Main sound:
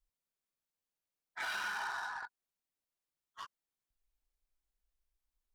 sigh